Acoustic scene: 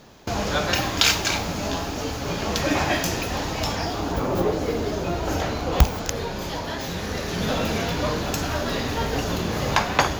crowded indoor